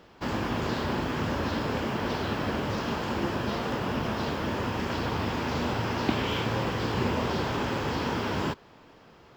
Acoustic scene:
residential area